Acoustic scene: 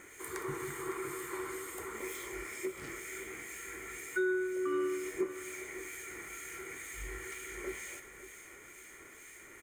car